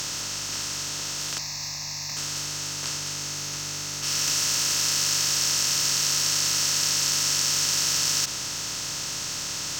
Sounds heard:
footsteps, running water